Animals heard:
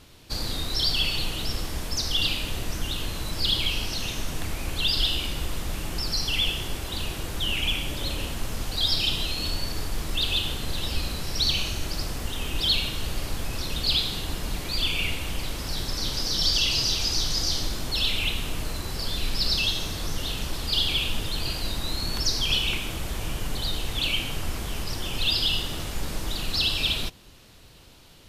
Black-throated Blue Warbler, Eastern Wood pewee, Ovenbird, Red-eyed Vireo